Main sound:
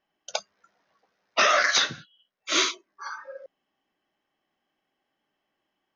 sneeze